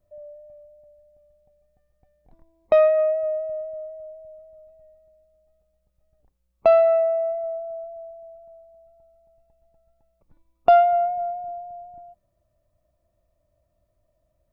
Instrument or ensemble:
electric guitar